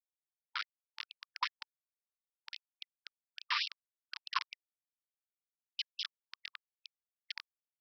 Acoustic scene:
kitchen